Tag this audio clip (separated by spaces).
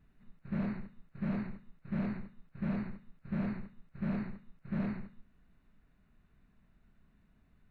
turning swing turn